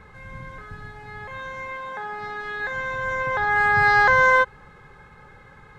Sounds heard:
motor vehicle (road), siren, vehicle, alarm